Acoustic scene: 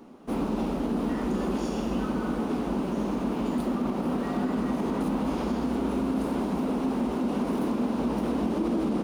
subway station